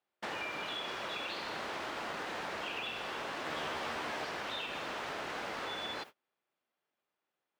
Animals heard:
Hermit Thrush, Red-eyed Vireo